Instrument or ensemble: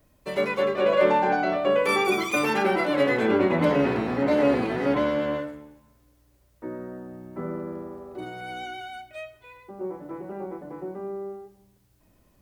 accompanied violin